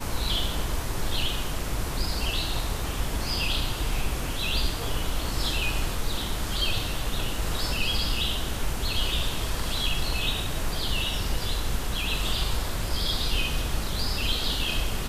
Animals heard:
Red-eyed Vireo